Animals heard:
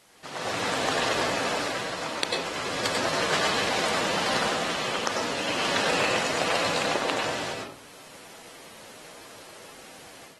American Robin